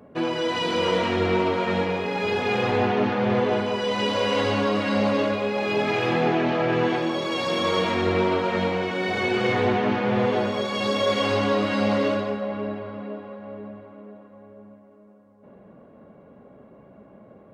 185347 lemoncreme symphony-sounds mono
fl-studio, melody, music, musical, string-orchestra, Symphony, synth